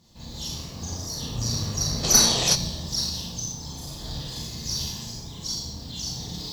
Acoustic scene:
residential area